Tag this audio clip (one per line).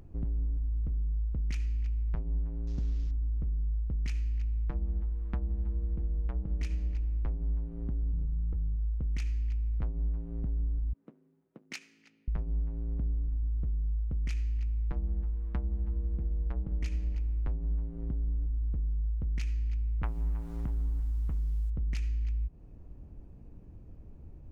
drums
original
Loud
dance
hiphop
beat
rap
music
hip
claps
track
trip
loop
synth
beats
hop
frankunjay
Bass